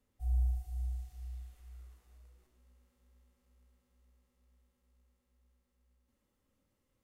Not that is was that important after all considering the fact that the patch itself has a grainy character in the higher frequencies... No compressing, equalizing whatsoever involved, the panning is pretty wide tho, with left and right sounding rather different, but in stereo it still feels pretty balanced i think.